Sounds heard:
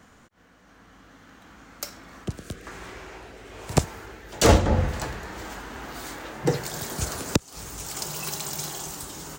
door open close, light switch, running water